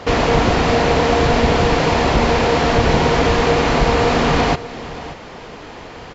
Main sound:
fan